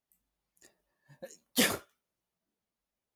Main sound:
sneeze